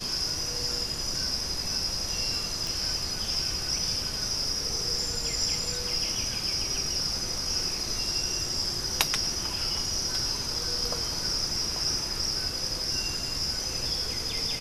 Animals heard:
Black-billed Thrush, Striped Cuckoo, Thrush-like Wren, Undulated Tinamou, White-throated Toucan, White-winged Becard